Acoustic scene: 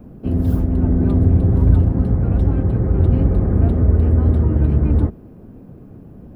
car